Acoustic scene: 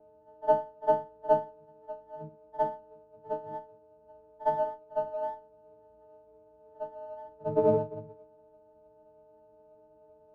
kitchen